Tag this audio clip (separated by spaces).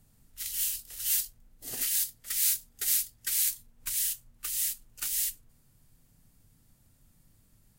sweeping falling cleaning broom sweep